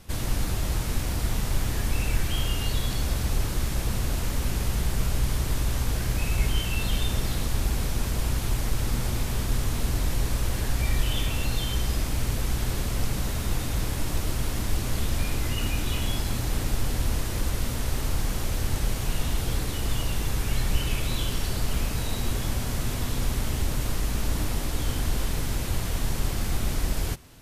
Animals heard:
Swainson's Thrush, Unknown